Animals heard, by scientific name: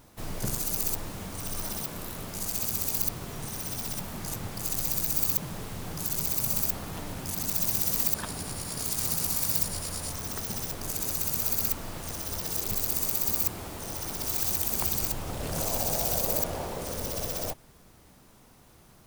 Parnassiana chelmos